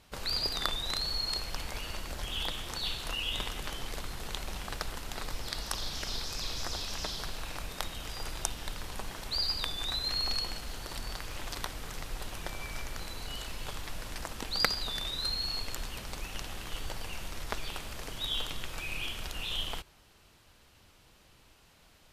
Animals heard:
Eastern Wood pewee, Hermit Thrush, Ovenbird, Scarlet Tanager